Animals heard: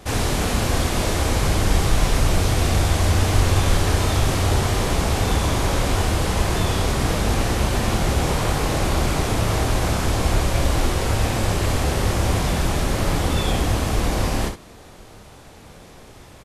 Blue Jay